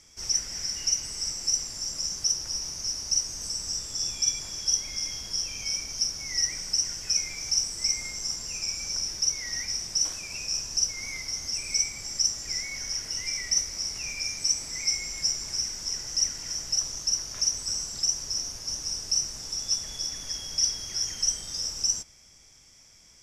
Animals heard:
Amazonian Grosbeak, Black-faced Antthrush, Buff-breasted Wren, Hauxwell's Thrush, unidentified bird